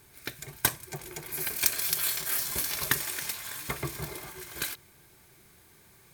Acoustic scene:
kitchen